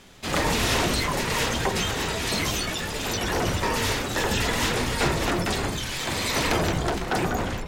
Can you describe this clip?
Debris Sifting wet
Sifting debris drowned in digital artifacts a "matrix-y" theme if you will :)
remix, debris